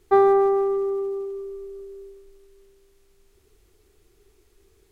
2 octave g, on a nylon strung guitar. belongs to samplepack "Notes on nylon guitar".